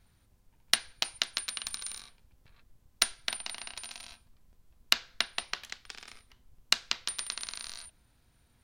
.30 Shell Bouncing
Dropping a .30 Carbine shell from about 5 cm onto a wooden desk. Recorded with audactiy
dropping, casing, shell, 30-caliber, 30, bouncing, bullet